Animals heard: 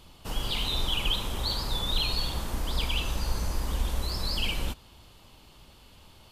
Eastern Wood pewee, Hermit Thrush, Red-eyed Vireo